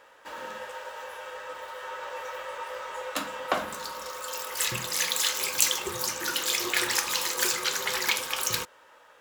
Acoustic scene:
restroom